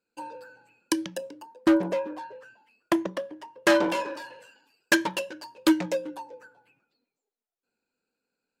Pringle rhythm - Bird Twirl
hitting a Pringles Can + FX